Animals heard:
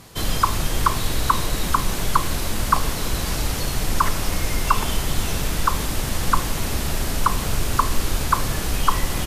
Eastern Chipmunk, Hermit Thrush